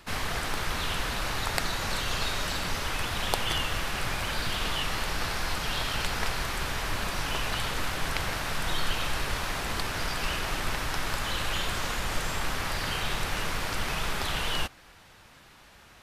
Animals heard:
Blackburnian Warbler, Ovenbird, Red-eyed Vireo, Scarlet Tanager